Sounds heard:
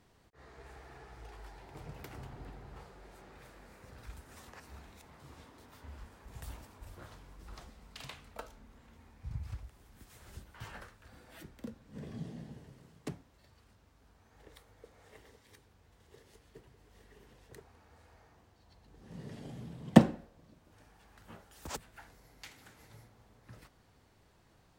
footsteps, light switch, wardrobe drawer open close